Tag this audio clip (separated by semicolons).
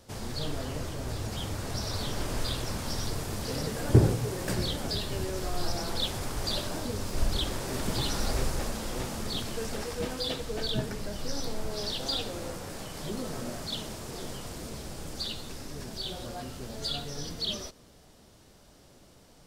bird; countryside; forest; nature; village